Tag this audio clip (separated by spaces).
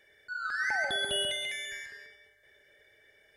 noise synth